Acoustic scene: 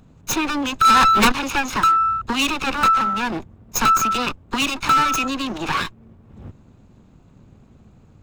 car